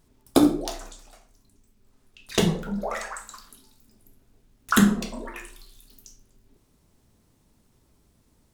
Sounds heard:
splash and splatter, liquid